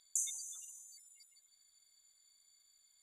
just a ride cymbal